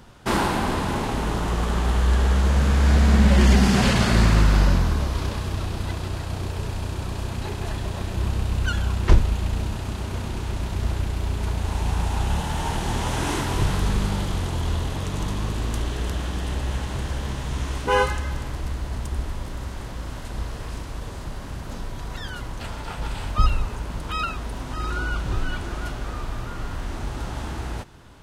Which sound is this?
Larger Car Park
A busy supermarket car park with lots of traffic coming and going. Cars driving round looking for places to park. Doors opening and closing, people talking.
Olympus LS-5, internal mics, 15Hz low cut
big, car, carpark, cars, closing, doors, large, lot, music, opening, park, parking, passing, people, reversing, revving, talking, vehicles